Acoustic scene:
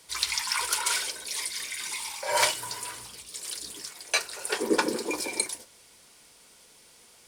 kitchen